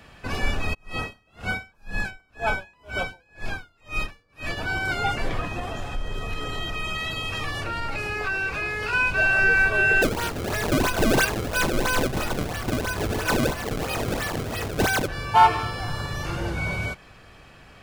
Chinese viola player on the street in North Beach, San Francisco
Francisco, San, viola, China